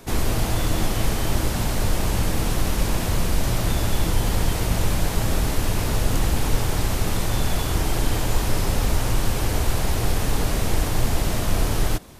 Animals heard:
Black-capped Chickadee